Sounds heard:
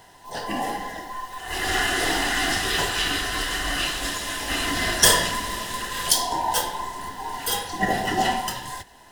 toilet flush, domestic sounds and home sounds